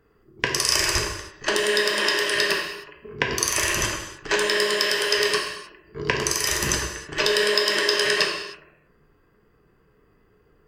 Dialing figure 8 PTT T65 telephone